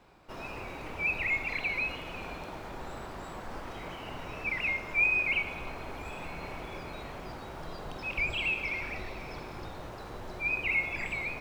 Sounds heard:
bird vocalization and bird call and bird song, bird, wild animals, animal